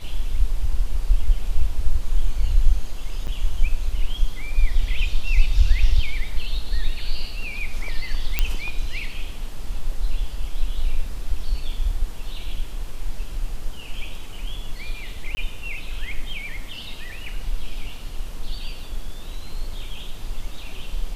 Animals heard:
Black-and-white Warbler, Black-throated Blue Warbler, Eastern Wood pewee, Ovenbird, Red-eyed Vireo, Rose-breasted Grosbeak